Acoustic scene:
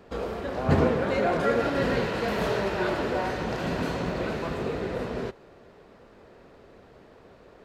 crowded indoor